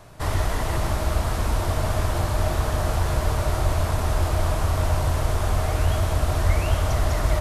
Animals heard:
Northern Cardinal